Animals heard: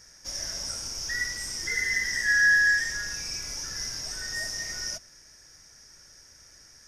Black-faced Antthrush, Cinereous Tinamou, Hauxwell's Thrush, Plumbeous Pigeon, White-throated Toucan